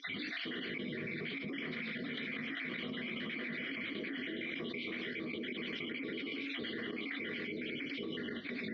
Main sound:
fan